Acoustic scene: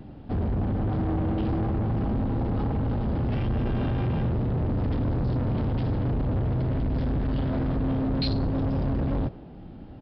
bus